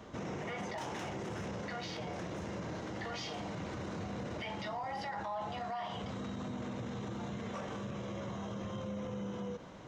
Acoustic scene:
subway